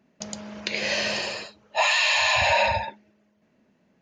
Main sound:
sigh